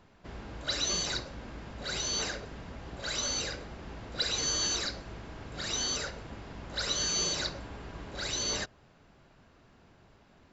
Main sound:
slide rail